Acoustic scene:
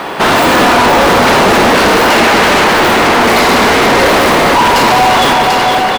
subway station